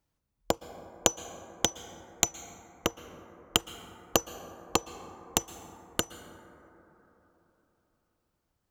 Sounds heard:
wood